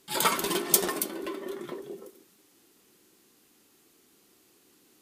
56 recordings of various manipulations of an (empty) can of coke on a wooden floor. Recorded with a 5th-gen iPod touch. Edited with Audacity
hit, tick, place, rolling, crush, move, crunch, metal